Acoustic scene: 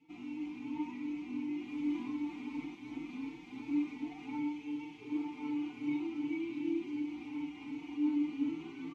cafe